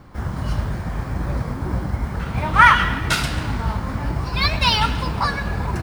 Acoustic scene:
park